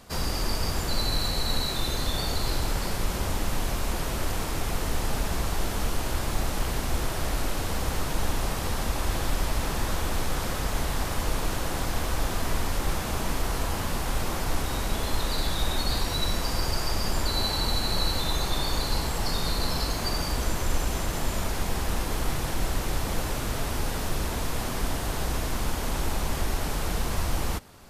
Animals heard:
Winter Wren